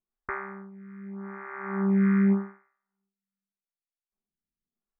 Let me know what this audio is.
This is one of a multisapled pack.
The samples are every semitone for 2 octaves.
noise, pad, swell, tech